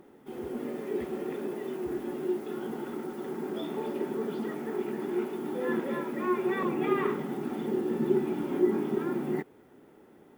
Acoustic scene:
park